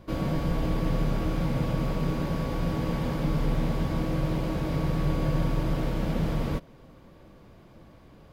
Turbine Room
This is the sound of my Sony Vaio's cooling fan. Just my Logitech USB mic turned around and pointed directly back at the computer, nothing else happening in the room. Then I ran it through Audacity. The basic track got a good dose of GVerb. This was the first of three tracks, and I gave it about 7/8s of full gain. Then I lowered the pitch almost all the way to the bottom and added that as a second track. I turned the gain up to the max on this track. Then I took another copy and shifted the pitch almost all the way up to give it a touch of electrical buzz, and added it as the third track, with the gain turned down a bit compared to the other two. The result is a lowly computer cooling fan pumped up until it becomes a big industrial fan or turbine.
fan, hum, industrial, industry, mechanical, turbine, whoosh